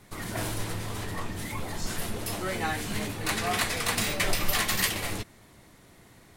It's a recording about Tesco.